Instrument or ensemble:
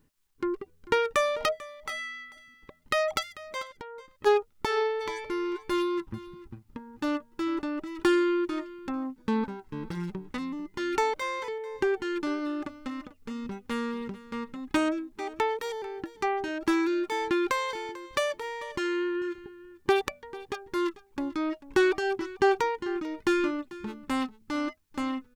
acoustic guitar